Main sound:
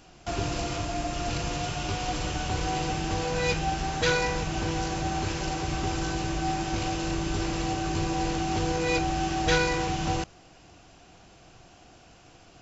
slide rail